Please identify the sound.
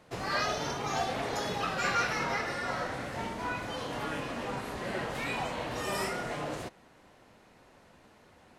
Mall Ambience
Recording made April 22, 2017 at the Mayflower Mall in Sydney, Nova Scotia, Canada in the food court while I waited for my partner to get a haircut. :) No specific special sounds to call out here; this is just good general walla for a mall scene.
Recorded on iPhone 6 Plus 128 GB
general-noise, mall, soundscape, ambiance, atmosphere, background, ambience, field-recording, background-sound, walla, ambient